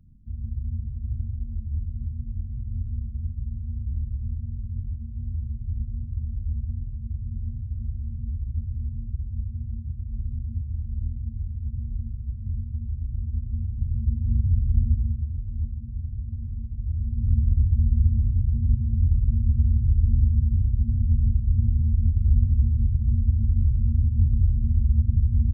Moving Low Frequencies sound fx.
ambient, atmosphere, creepy, dark, deep, depth, design, dive, diving, effect, frequencies, fx, horror, low, pad, sfx, sound, soundscape, sub, submarine, subwoofer, underwater